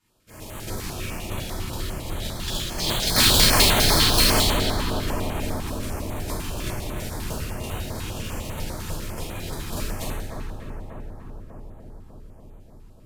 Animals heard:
American Redstart, Hermit Thrush, Ovenbird, Red-eyed Vireo